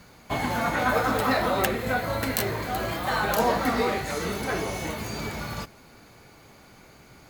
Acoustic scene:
crowded indoor